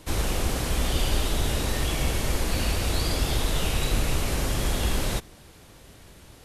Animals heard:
Eastern Wood-Pewee, unidentified bird